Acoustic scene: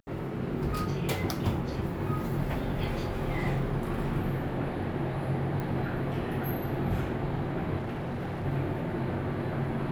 elevator